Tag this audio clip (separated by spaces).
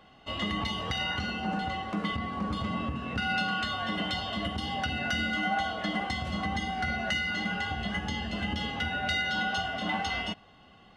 instrument asian recording japan field